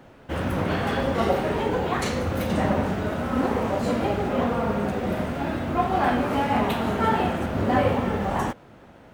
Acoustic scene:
restaurant